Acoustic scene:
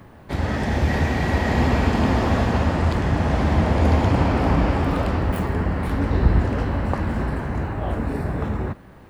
residential area